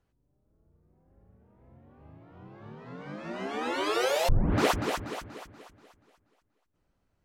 Fador - in out
In-Out, Halled, Fade, Delay, Loop, Synth